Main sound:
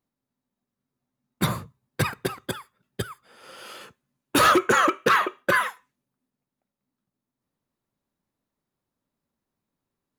cough